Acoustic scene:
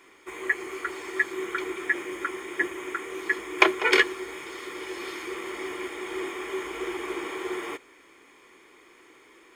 car